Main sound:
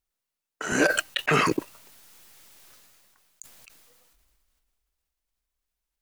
throat clearing